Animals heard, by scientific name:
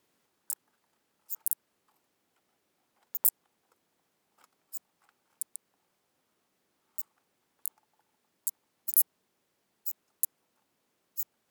Sorapagus catalaunicus